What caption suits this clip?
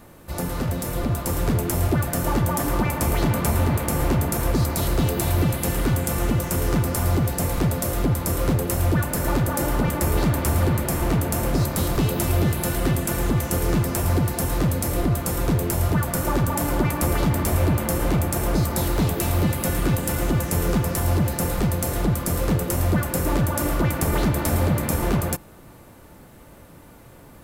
club mix demo like ibiza done on Ableton Live by kris klavenes
hi did this on Ableton Live using crossfade on Ableton hope u like it :)
club, dance, Ibiza, rave, techno, trance, wave